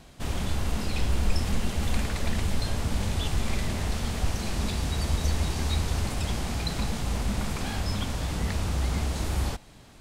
lake 1 3ch
Birds on small lake in the city. Flapping of wings. Cawing birds. Noise of leaves. Rumble of city in the background.
Recorded: 16-06-2013.
XY-stereo + central channel variant.
Tascam DR-40 internal mic + Pro Audio TM-60
It isn't 2.1 sound! It's stereo + central channel which recorded by super-directional microphone.
See also:
field-recording, ambient, Russia, background, noise, ambience, atmosphere, rumble, lake, background-sound, wings